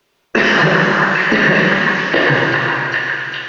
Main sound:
cough